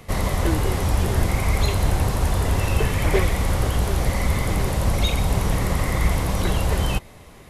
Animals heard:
American Robin, Wood Thrush